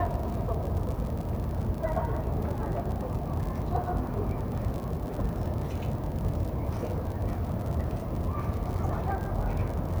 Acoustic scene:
residential area